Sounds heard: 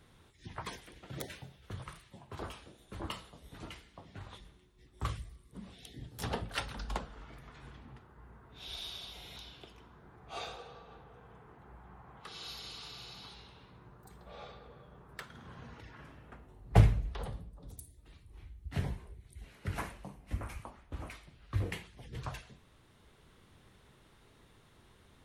footsteps, window open close